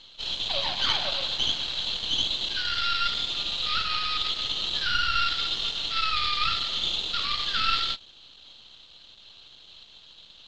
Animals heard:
Black-faced Antthrush, Hauxwell's Thrush, Thrush-like Wren